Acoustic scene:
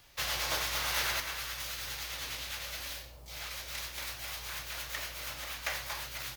restroom